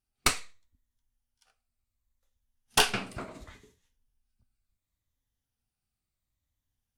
Foam Smash
A large piece of foam being smashed.